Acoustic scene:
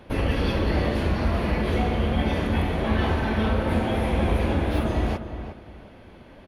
crowded indoor